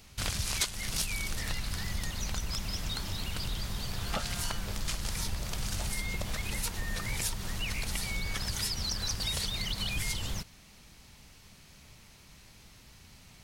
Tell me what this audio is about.
Recording of a highland cow walking and munching on a grass, birds and sheep in the background.